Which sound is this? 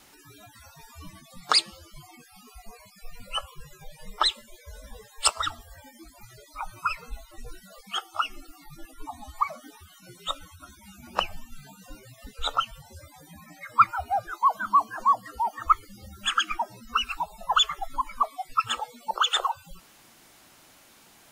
toy squeak
these came from a small rubber ducky